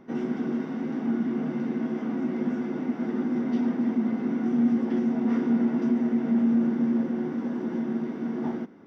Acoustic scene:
subway